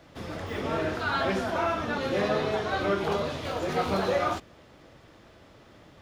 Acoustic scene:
crowded indoor